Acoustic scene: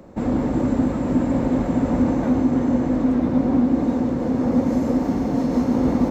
subway